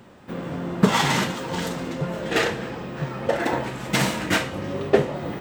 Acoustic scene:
cafe